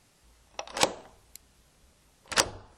The sound of a door lock
being applied and undone, respectively.
door, close